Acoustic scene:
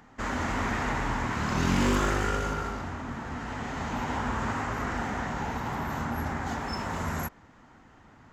street